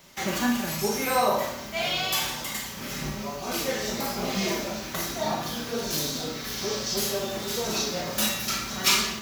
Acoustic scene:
restaurant